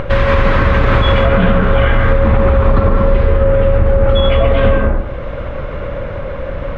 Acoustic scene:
bus